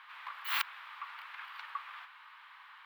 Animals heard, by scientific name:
Poecilimon luschani